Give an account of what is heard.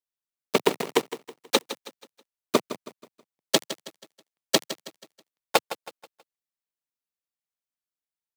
Rifle Bullet Shots in Afghanistan [RHdOtB0cTus]
Gun shots by modern armed soldiers.
Note that while the video uploader may not be a soldier, the video material was made by an US Army soldier during duty.
burst, military, target, arms, m16, bursting, firefight, bullet, projectile, pistol, fire, gun, shooting, rifle, bullets, armed, targeting